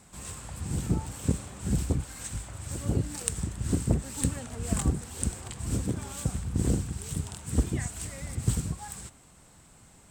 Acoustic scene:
residential area